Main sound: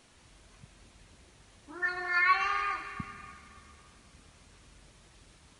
cat meow